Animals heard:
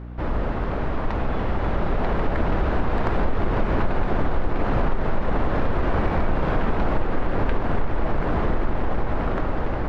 Hermit Thrush